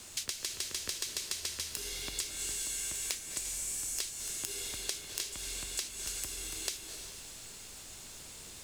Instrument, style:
drum kit, blues